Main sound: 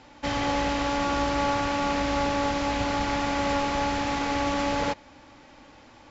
fan